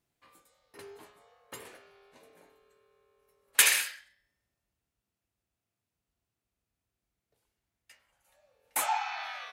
Two Man Saw - Manipulations 3
1.5 meter long crosscut two-man saw with wooden handles being bent, scratched or dropped using various tail alterations and manipulations. Occasional disturbance in the left channel due to unexpected recording equipment issues.